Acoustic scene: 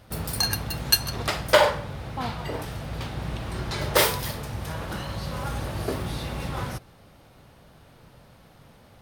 restaurant